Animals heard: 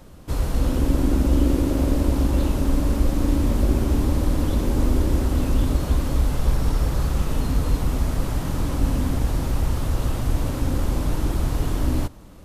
Black-throated Green Warbler, Red-eyed Vireo